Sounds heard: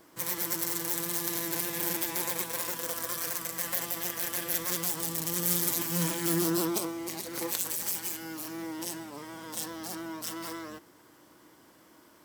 buzz, insect, wild animals, animal